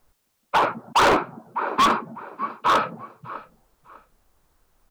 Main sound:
sniff